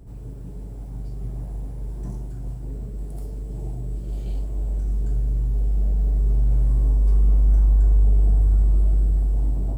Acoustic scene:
elevator